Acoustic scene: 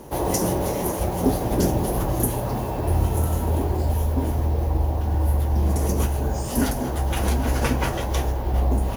kitchen